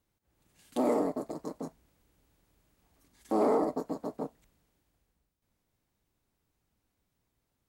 Trichosurus vulpecula Grunts
Brushtail possum (Trichosurus vulpecula) warns off another while it is guarding an apple.